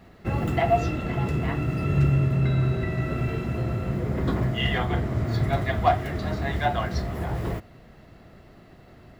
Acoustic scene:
subway